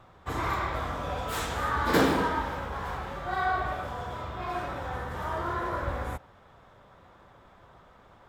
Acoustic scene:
restaurant